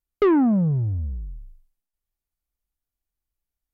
Arturia Drumbrute Analogue Drums sampled and compressed through Joe Meek C2 Optical Compressor